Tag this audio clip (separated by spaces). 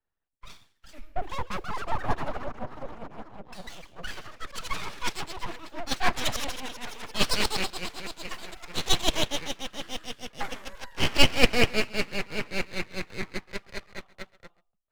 macbeth evil-laugh wicked shakespeare witch cackle voice